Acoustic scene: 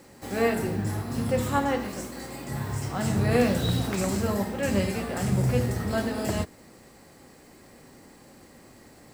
cafe